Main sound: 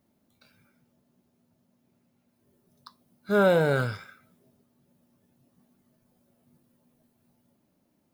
sigh